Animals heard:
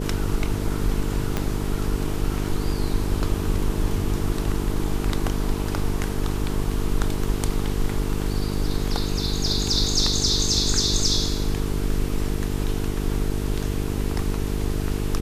Eastern Wood pewee, Ovenbird